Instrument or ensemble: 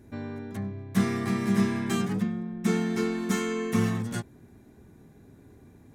acoustic guitar